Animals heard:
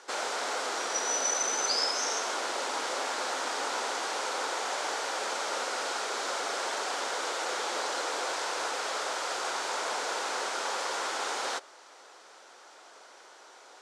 Black-throated Green Warbler